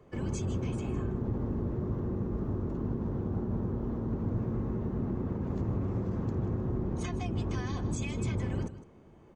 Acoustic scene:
car